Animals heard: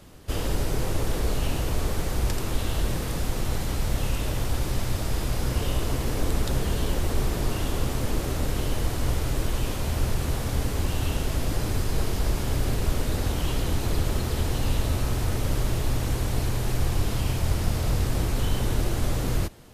Dark-eyed Junco, Ovenbird, Red-eyed Vireo